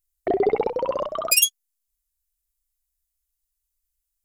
Potion Drink Regen
Regen sound for drinking a potion (no glugging)